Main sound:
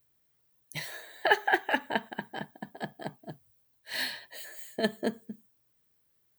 laughter